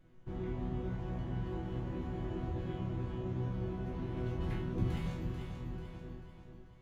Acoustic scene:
bus